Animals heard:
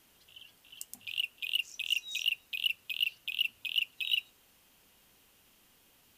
Yellow-breasted Apalis